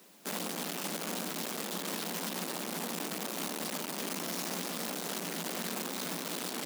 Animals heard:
Chestnut-sided Warbler, Ovenbird, Red-eyed Vireo